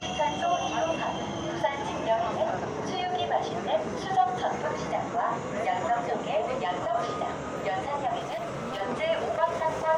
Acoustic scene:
subway